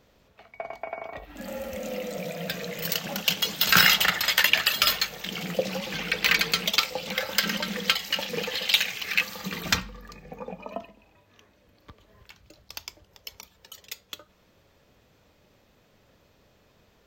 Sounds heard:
cutlery dishes, running water